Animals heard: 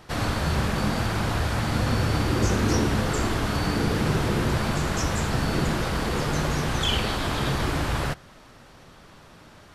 Boat-billed Flycatcher, Rufous-capped Warbler